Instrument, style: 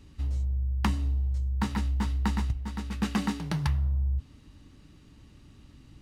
drum kit, jazz